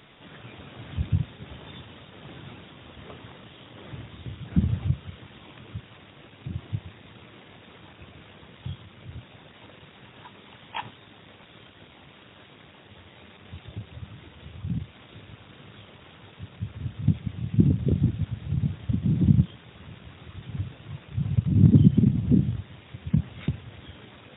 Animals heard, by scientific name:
Roeseliana roeselii